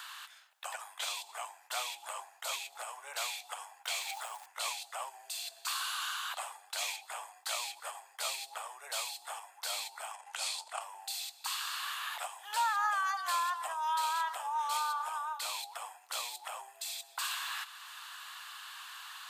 A silly tune, comprised solely of vocals